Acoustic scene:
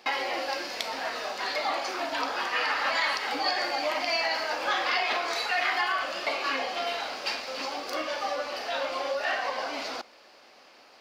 restaurant